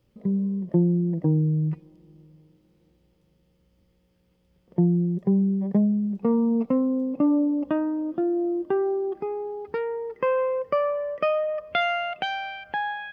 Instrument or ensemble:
electric guitar